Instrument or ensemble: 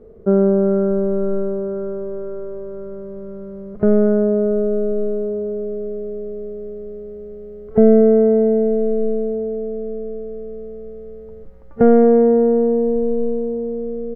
electric guitar